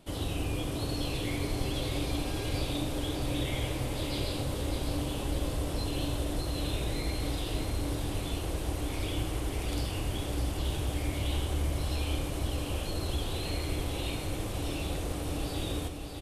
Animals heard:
Eastern Wood-Pewee, Red-eyed Vireo